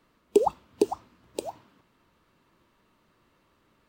A water drop made by beatbox technique